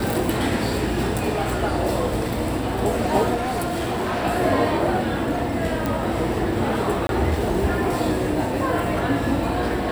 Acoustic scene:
restaurant